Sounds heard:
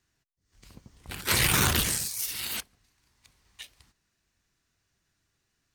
tearing